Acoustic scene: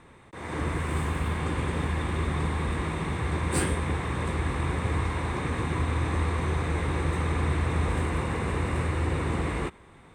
subway